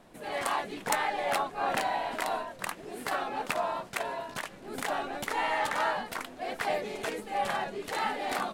chant de manifestation féministe
Feminist demonstration song recorded with a Tascam DR-44WL at the demonstration of april 19 2018 in Lyon.